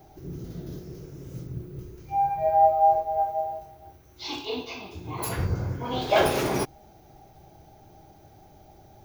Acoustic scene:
elevator